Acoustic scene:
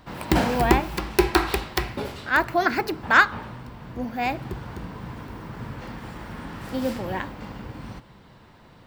cafe